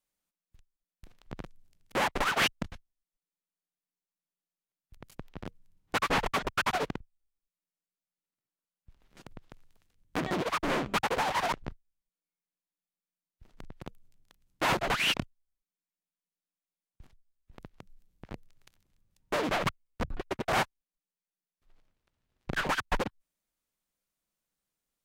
Various record scratches